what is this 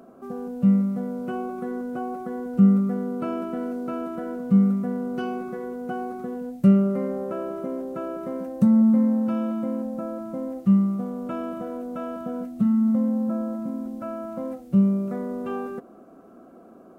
PRELUDE IN G MAJOR
This is something that my on-line teacher has me playing. I took up the guitar again and even though this is a short piece it has a certain beauty to it. It should be played faster, but I think it also sounds nice at this tempo. The recording has a hiss and I don't know why as my recorder is a Yamaha Pocketrak. I tried editing out the hiss in Sound Forge but it also took away some of the music sound, so this is it as recorded. Thanks. :^)